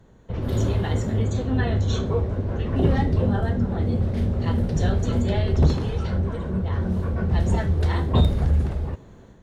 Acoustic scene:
bus